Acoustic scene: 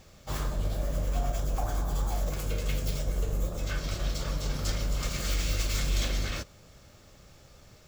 restroom